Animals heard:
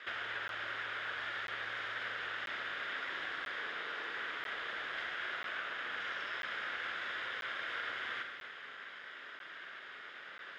Red-winged Blackbird